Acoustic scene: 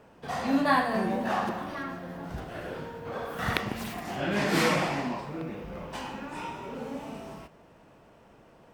crowded indoor